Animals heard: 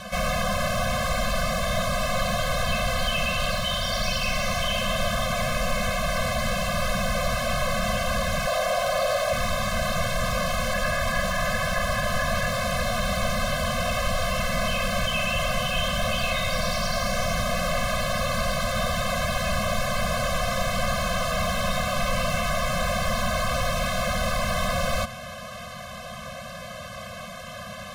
Black-throated Blue Warbler, Eastern Wood pewee, Scarlet Tanager, Veery, Yellow-bellied Sapsucker